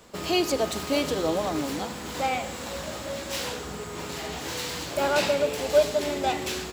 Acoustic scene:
restaurant